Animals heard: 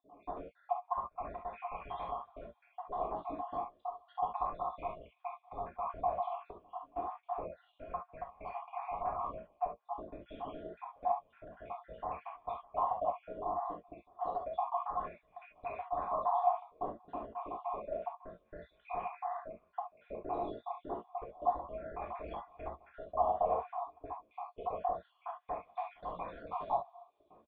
Blue-headed Vireo, Ovenbird